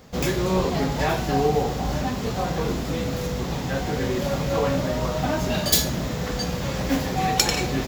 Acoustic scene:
restaurant